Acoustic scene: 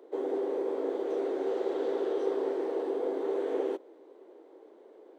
bus